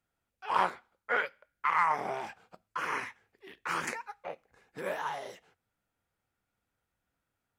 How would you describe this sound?
Mix of zombie groans screams
scream, groan, zombie